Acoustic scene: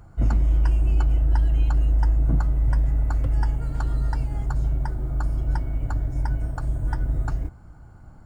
car